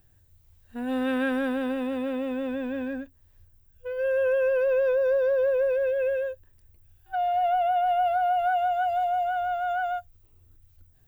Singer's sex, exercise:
female, long tones